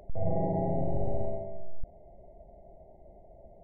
dramatic sound 2
ableton, sfx, Strange-sound